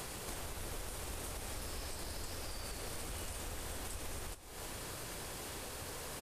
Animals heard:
Orange-crowned Warbler